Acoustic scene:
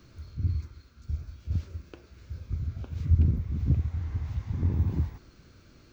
residential area